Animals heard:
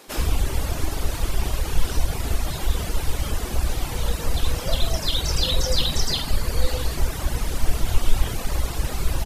Eastern Wood pewee, Mourning Dove, Pine Warbler, Red-eyed Vireo